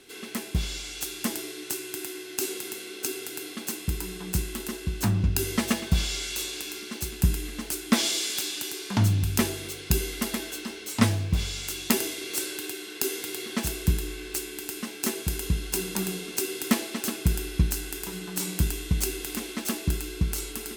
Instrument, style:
drum kit, jazz